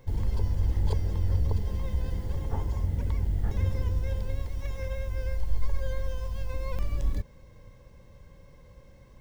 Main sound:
mosquito